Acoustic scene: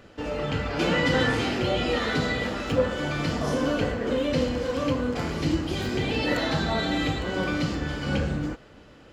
cafe